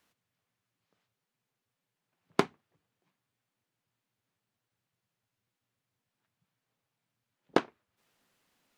hit with a book